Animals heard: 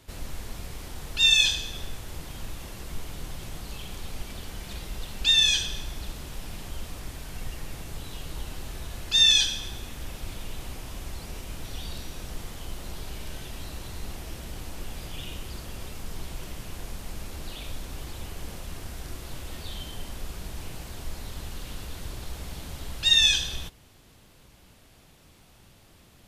Black-throated Green Warbler, Blue Jay, Ovenbird, Red-eyed Vireo